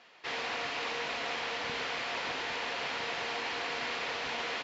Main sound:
fan